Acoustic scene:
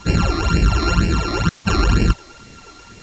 subway